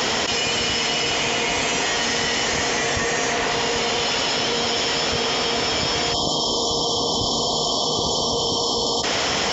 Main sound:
fan